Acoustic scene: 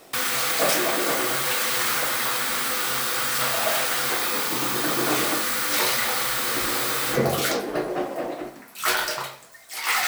restroom